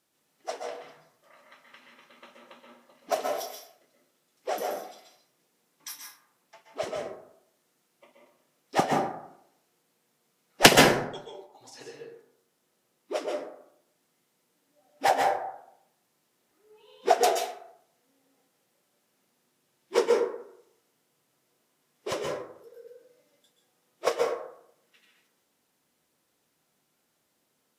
Swing Whoosh
Whoosh sound recorded in a basement in VA, USA. Use for swords, bats, punches and kicks too. Recorded on an iPod swinging a long, skinny, plastic thing.